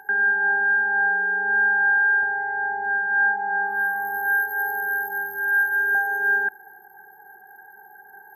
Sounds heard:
organ, keyboard (musical), musical instrument, music